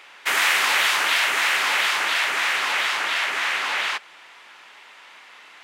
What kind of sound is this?
Rise ( woosh )
Not realy a woosh effect but i called it. It´s more like a riser. With Higpassfilter nice playable to get a White noise effect ... Created in Music Studio using some internal effects